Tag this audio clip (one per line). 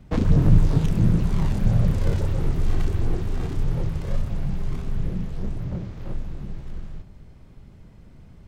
atmosphere
cinematic
fi
Future
game
Hover
Machine
Pulse
sci
video